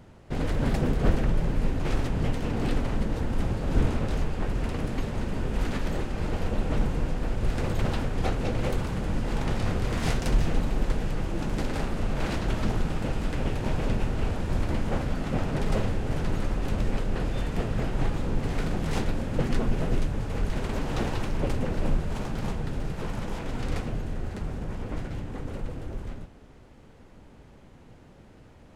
Interior Carriage Slow Moving Steam Train
Recorded inside a creaky old empty train carriage using a Zoom H4.
Recorded from onboard a steam train using a Zoom H4